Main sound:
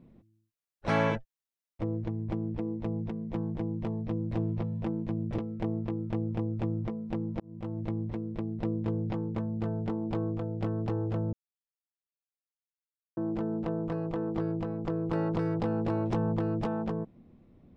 guitar